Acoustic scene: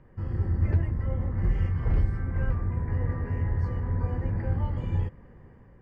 car